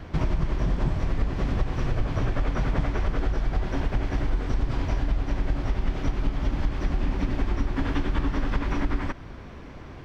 Steam Train Revisited
A stereo field recording of a narrow gauge steam train starting off uphill and it picks up speed as it gets closer. Recorded on a bend on the Ffestiniog Railway with a Zoom H2 on-board rear mics.Remastered to sound bigger.
crow, field-recording, locomotive, machinery, request, stereo